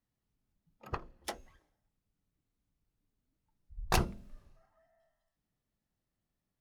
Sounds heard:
car, motor vehicle (road), vehicle